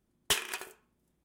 Can impact on cement. Microphone used was a zoom H4n portable recorder in stereo.
ambient, field-recording